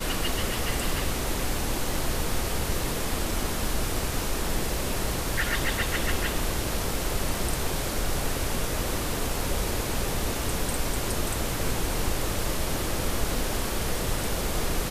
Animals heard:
Steller's Jay